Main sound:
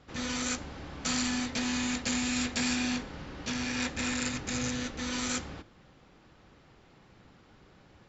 slide rail